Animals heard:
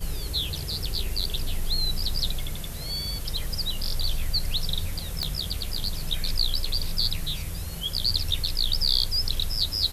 Eurasian Skylark